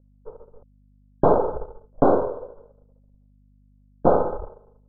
080103-008 sner iron
iron snare recording in H4n ZooM at iron box car